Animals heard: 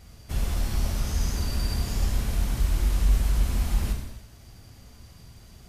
Black-throated Green Warbler, Hermit Thrush